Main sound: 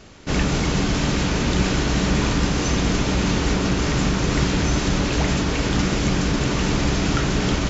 pump